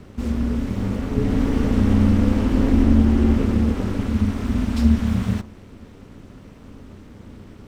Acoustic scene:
bus